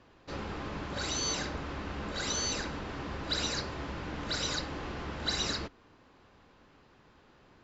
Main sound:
slide rail